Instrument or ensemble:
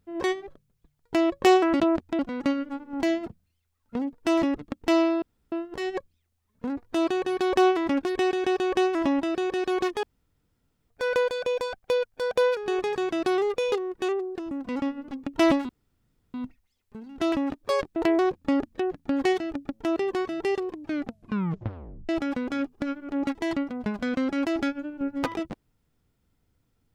acoustic guitar